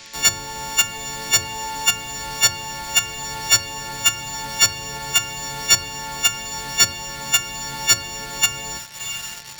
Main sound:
valve